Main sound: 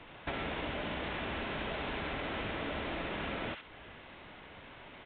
fan